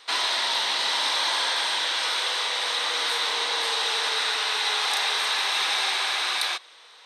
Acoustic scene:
subway station